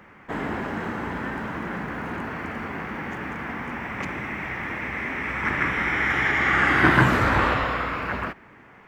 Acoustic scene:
street